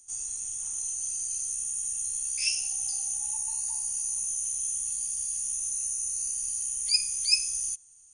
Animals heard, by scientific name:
Dendropsophus minutus